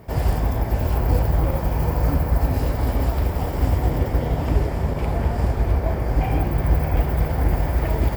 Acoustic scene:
park